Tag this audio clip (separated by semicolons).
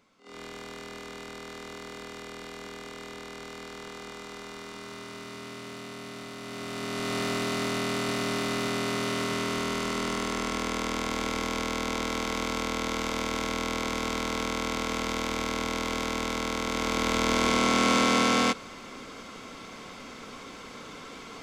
Kulturfabrik; Synthesizer